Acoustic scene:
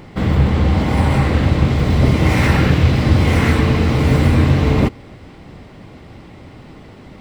car